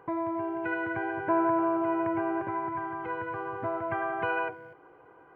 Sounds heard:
electric guitar, guitar, plucked string instrument, musical instrument, music